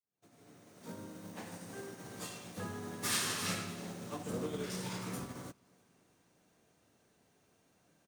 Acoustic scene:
cafe